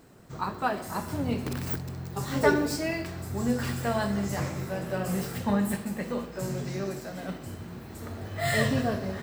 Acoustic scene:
cafe